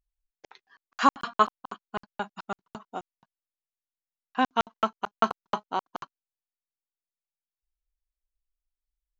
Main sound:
laughter